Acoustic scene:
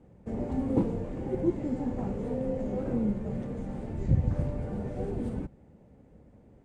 crowded indoor